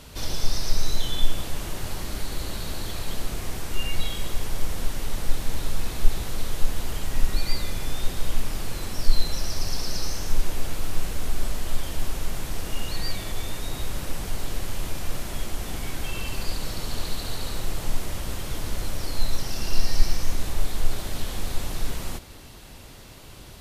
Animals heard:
Black-throated Blue Warbler, Eastern Wood pewee, Ovenbird, Pine Warbler, Wood Thrush